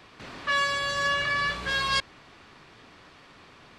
washington mono trumpetsnip
Street musician blows his horn recorded with DS-40 as the left microphone mysteriously stopped working and salvaged as a monophonic recording in Wavosaur.
field-recording, monophonic, road-trip, summer, travel, vacation, washington-dc